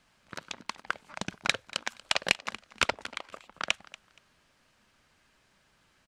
Crushing an empty plastic bottle